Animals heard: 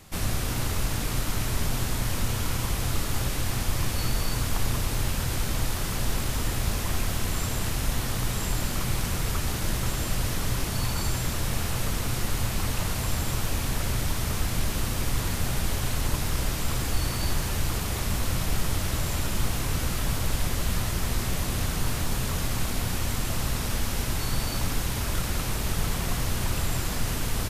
Black-throated Green Warbler, Brown Creeper